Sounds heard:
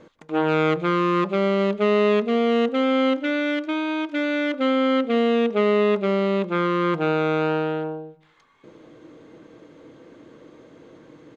wind instrument and woodwind instrument, musical instrument, music